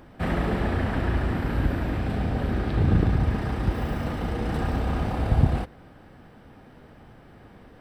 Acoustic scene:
residential area